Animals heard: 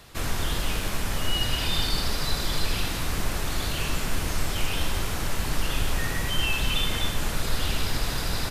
Blackburnian Warbler, Dark-eyed Junco, Hermit Thrush, Red-eyed Vireo